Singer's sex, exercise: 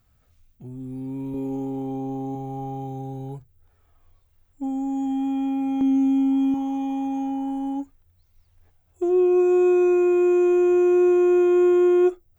male, long tones